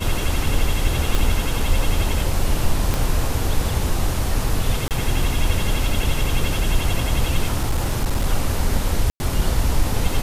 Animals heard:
Red-breasted Nuthatch